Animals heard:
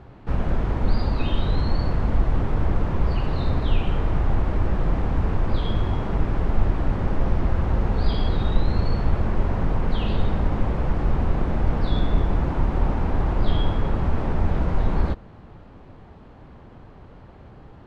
Blue-headed Vireo, Eastern Wood pewee, Ovenbird